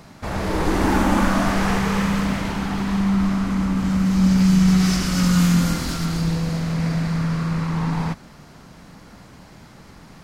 dual-carriageway
Cars and vans passing in both directions on a dual carriageway
Recorded with Tascam DR05
engine, road, field-recording, vehicle, street, driving, van, car, passing